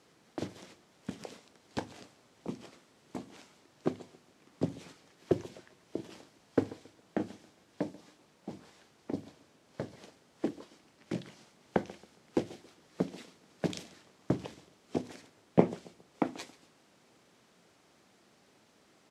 concrete 15a darkshoes walk
Walking on concrete: dark shoes. Recorded with a ZOOM H2 in a basement of a house, normalized with Audacity.
footsteps, shoes